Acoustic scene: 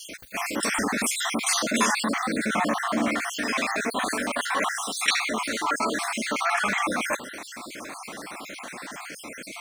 cafe